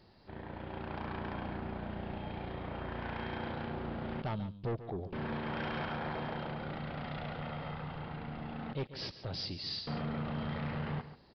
I made this sample using several other sounds, but it is not really a mix, in the sense that sounds replace each other (do not play at the same time). I guess the technique could be named collage or something similar, an attempt at making rhythm from disparate noises. First you hear a copter, which is interrupted a few times by my voice saying words, then enters the sound of a ceremony in a catholic church, clapping hands, a short excerpt from musical instruments, dripping of water, a whistle, and...
experimental, rhythm, collage, voice